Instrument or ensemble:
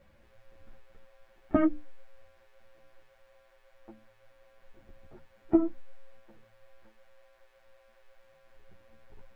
electric guitar